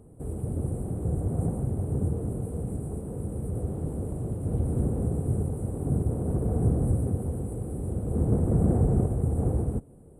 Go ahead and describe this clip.
diseño de ambiente Paraguaná
this is a background ambient sound design, made from: wind in a bottle, palm trees, insects, and strong wind. all this I recorded in "peninsula de paraguaná", venezuela with an Mkh416. Thx! and Enjoy!
ambience, background